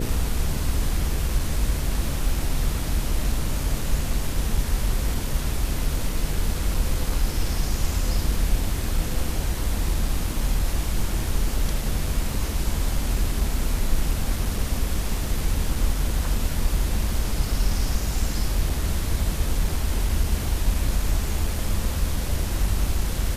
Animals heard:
Northern Parula